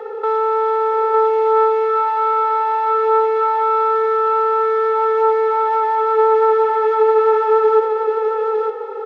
Flute Dizi C all notes + pitched semitones